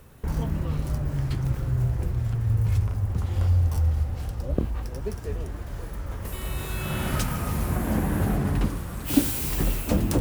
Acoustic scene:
bus